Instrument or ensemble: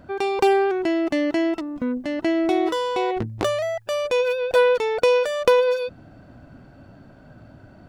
acoustic guitar